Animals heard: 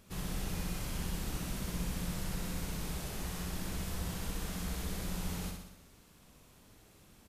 Hermit Thrush